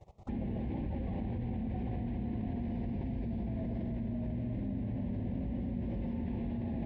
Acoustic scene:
subway